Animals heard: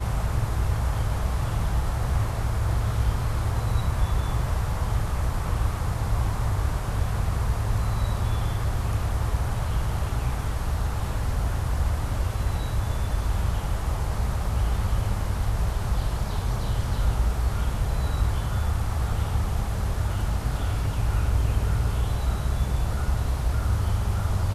Black-capped Chickadee